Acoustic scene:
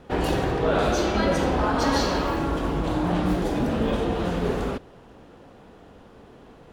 crowded indoor